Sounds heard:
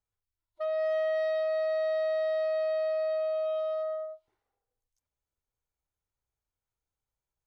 wind instrument and woodwind instrument, musical instrument, music